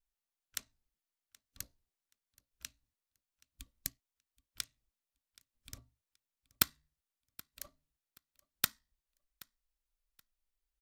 Variations of a fuse box switch.